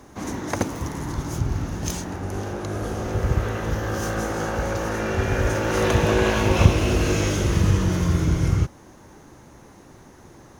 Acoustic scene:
residential area